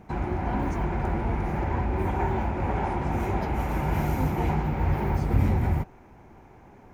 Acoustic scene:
subway